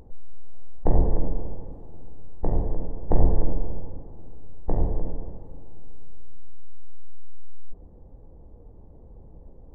Suspense Drums
A suspenseful drum sound for your intro, or any thing that needs that extra touch of suspense.